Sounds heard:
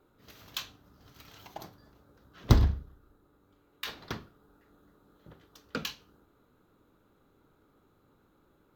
light switch, window open close